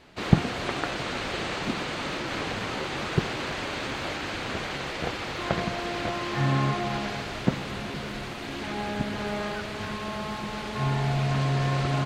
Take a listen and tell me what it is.
This is a recording of boats at midnight, New Years Eve on the North Sea near the village of Footdee. They are blowing their horns in celebration of the New Year and the Scottish tradition of Hogmanay. This recording was made by Bill Thompson
Thompson, Bill, FieldRecording, Phonography, Recording, Proflofi, Experimental